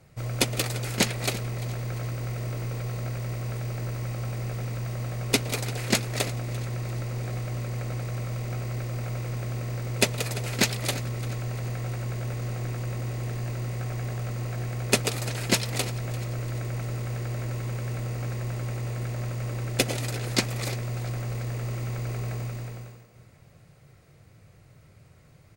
35mm SLIDE PROJECTOR
A stereo recording of a 35mm still camera slide projector. Stereo matched Oktava MC-012 cardoid capsules XY Array.